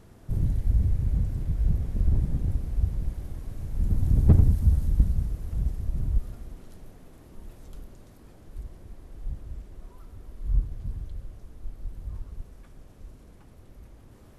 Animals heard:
Canada Goose